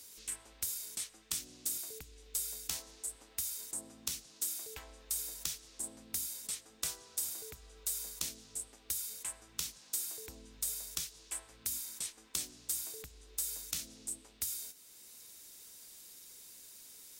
Electronic music track X1.